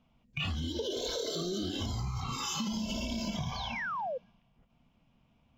here is a few greatly disturbing monster sounds I recorded :)
Recorded with Sony HDR PJ260V then edited with Audacity
beast, beasts, big, creature, creepy, growl, growls, horror, huge, monster, noise, noises, scary, sounds